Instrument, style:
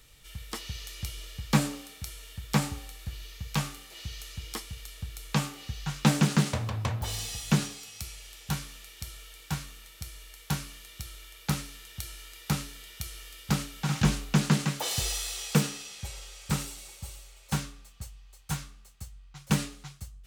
drum kit, rock